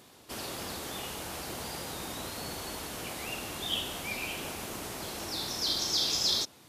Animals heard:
Eastern Wood pewee, Ovenbird, Red-eyed Vireo, Scarlet Tanager